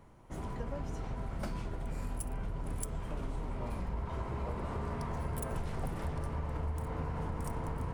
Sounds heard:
bus, motor vehicle (road), vehicle